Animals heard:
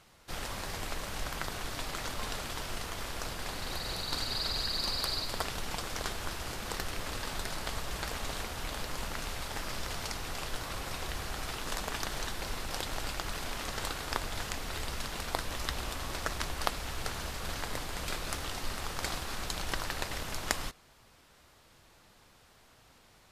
Pine Warbler